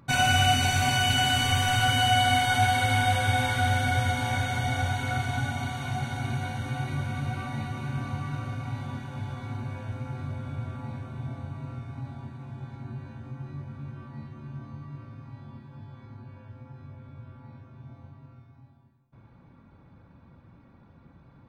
LAYERS 022 - Giant Dust Particle Drone-91
LAYERS 022 - Giant Dust Particle Drone is an extensive multisample packages where all the keys of the keyboard were sampled totalling 128 samples. Also normalisation was applied to each sample. I layered the following: a soundscape created with NI Absynth 5, a high frequency resonance from NI FM8, another self recorded soundscape edited within NI Kontakt and a synth sound from Camel Alchemy. All sounds were self created and convoluted in several ways (separately and mixed down). The result is a dusty cinematic soundscape from outer space. Very suitable for soundtracks or installations.
multisample, pad, soundscape, dusty, space, cinimatic